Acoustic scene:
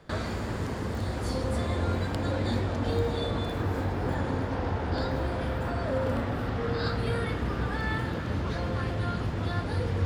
street